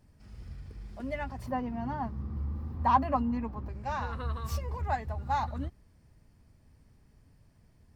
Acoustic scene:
car